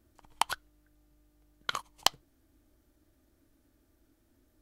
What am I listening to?
Open and close small plastic object
Opening and closing a small plastic object.
{"fr":"Ouvrir un petit objet en plastique 1","desc":"Ouverture et fermeture d'un petit objet en plastique.","tags":"ouvrir ouverture plastique boite objet manipuler fermer"}
close, closing, manipulation, object, open, opening, plastic, small